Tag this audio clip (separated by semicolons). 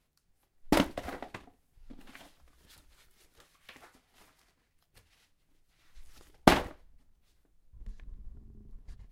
hit; drop; Book; shelf